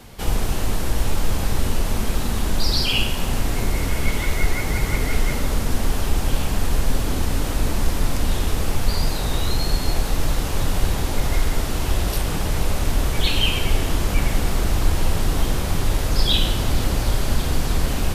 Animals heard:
Blue-headed Vireo, Eastern Wood pewee, Ovenbird, White-breasted Nuthatch